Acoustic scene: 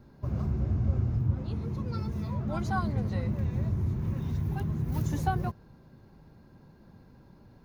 car